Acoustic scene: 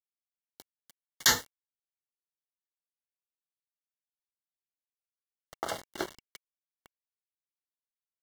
kitchen